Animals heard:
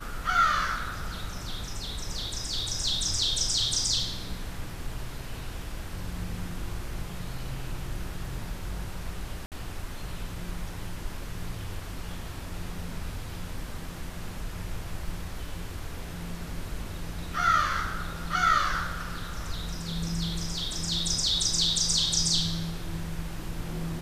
American Crow, Ovenbird, Red-eyed Vireo